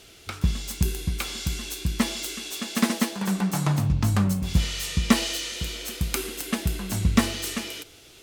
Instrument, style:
drum kit, jazz